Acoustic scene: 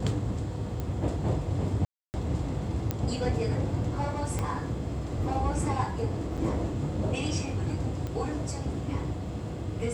subway